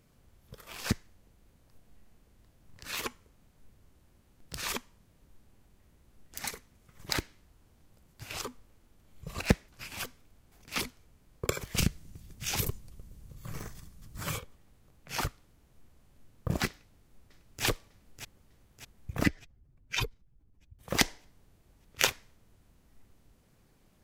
Unsheathing and sheathing a knife.
Recorded with Zoom H2. Edited with Audacity.
sheathing, attack, danger, drawing, metal, en-garde, strap, draw, duel, knife